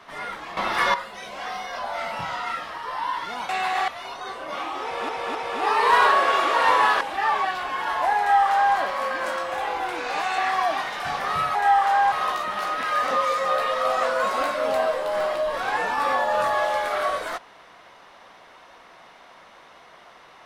Soccer stadium Booohh
Field recording of a Dutch soccer match at the Cambuur Stadium in Leeuwarden Netherlands.
crowd, football, footballmatch, match, public, soccer, stadium